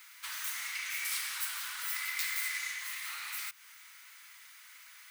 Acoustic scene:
subway station